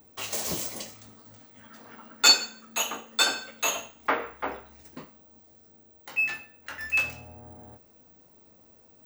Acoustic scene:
kitchen